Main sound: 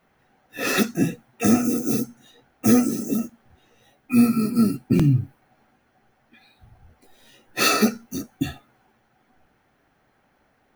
throat clearing